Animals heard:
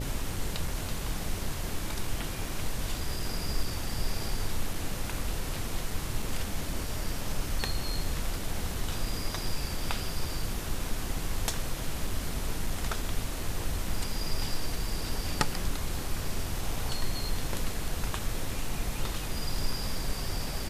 Black-throated Green Warbler, Dark-eyed Junco, Swainson's Thrush